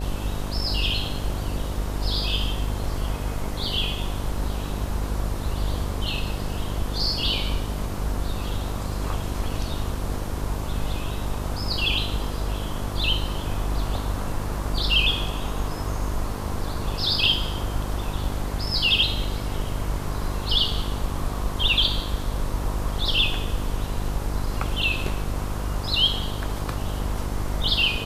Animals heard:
Red-eyed Vireo